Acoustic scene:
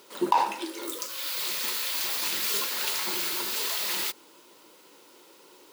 restroom